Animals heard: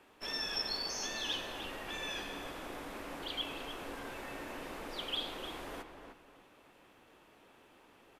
Black-throated Green Warbler, Blue Jay, Red-eyed Vireo, Wood Thrush